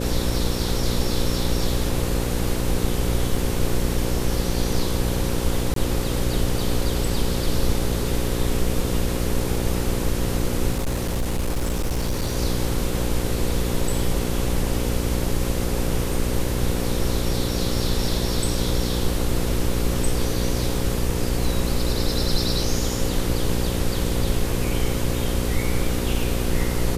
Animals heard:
American Robin, Black-throated Blue Warbler, Chestnut-sided Warbler, Ovenbird